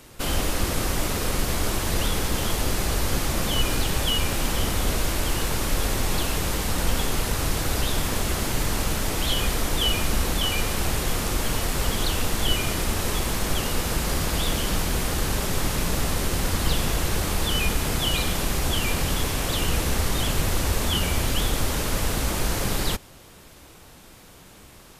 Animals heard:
American Robin, Cassin's Vireo